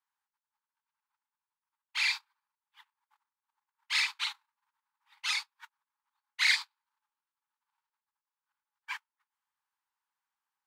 single bird
single, bird, tweet